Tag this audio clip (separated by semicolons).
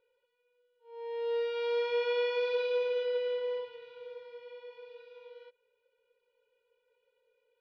death; e; electric; good; once; sound; spiel; time; upon; vom